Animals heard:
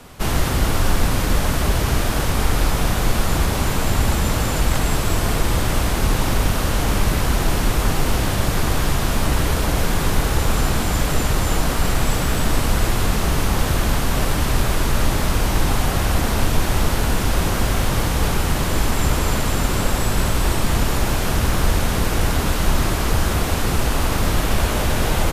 Golden-crowned Kinglet